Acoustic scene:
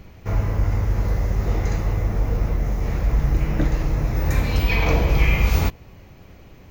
elevator